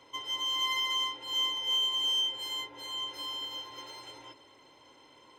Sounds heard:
bowed string instrument, musical instrument, music